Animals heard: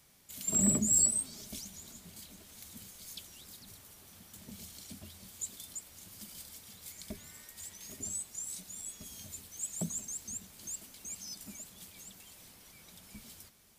Red-cheeked Cordonbleu